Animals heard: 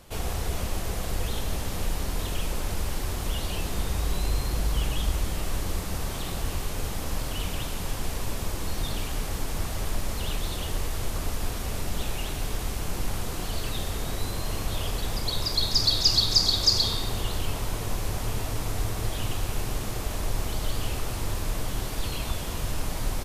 Eastern Wood pewee, Ovenbird, Red-eyed Vireo